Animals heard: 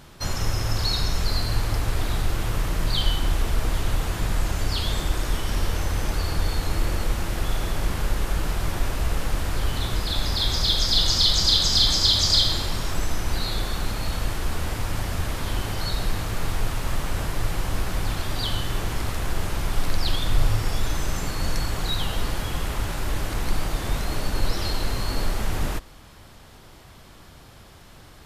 Black-throated Blue Warbler, Black-throated Green Warbler, Blackburnian Warbler, Blue-headed Vireo, Eastern Wood pewee, Ovenbird, Winter Wren